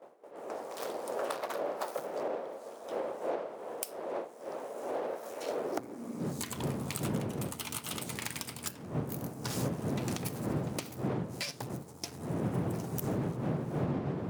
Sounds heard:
door open close, keyboard typing